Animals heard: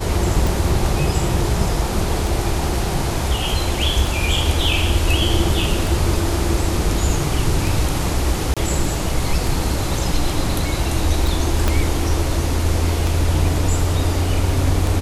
Red-winged Blackbird, Scarlet Tanager